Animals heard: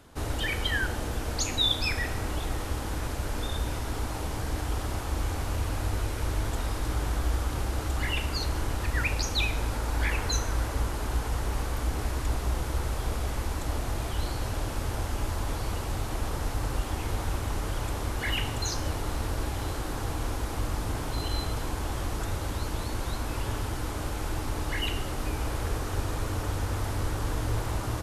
Gray Catbird